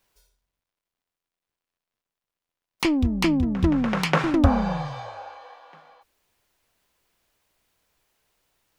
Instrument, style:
drum kit, hiphop